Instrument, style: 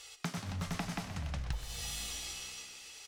drum kit, soul